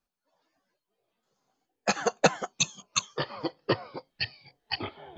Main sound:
cough